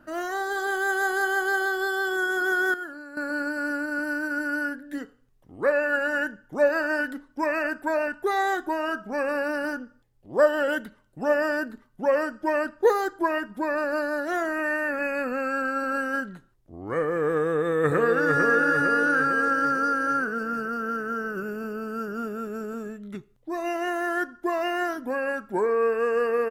Deadman laying down some operatic phrases about obscure people from decades ago.
deadman, male, opera, vocal, voice